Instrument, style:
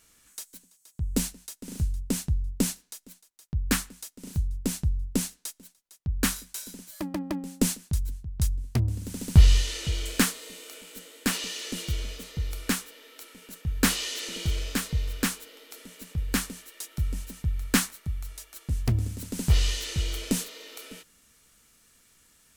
drum kit, funk